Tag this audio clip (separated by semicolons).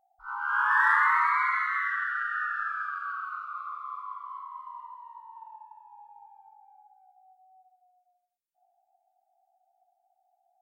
Cry; Scream; Ghostly